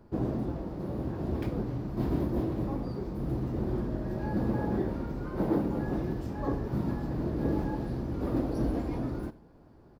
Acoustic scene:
subway